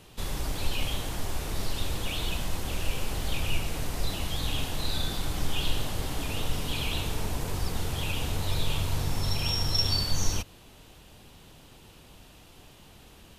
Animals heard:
Black-throated Green Warbler, Blue-headed Vireo, Red-eyed Vireo